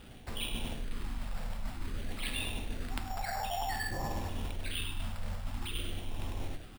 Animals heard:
Black-throated Green Warbler, Red-eyed Vireo